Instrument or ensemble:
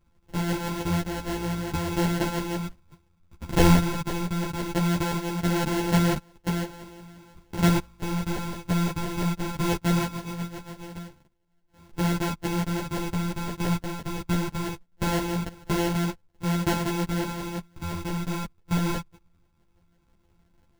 acoustic guitar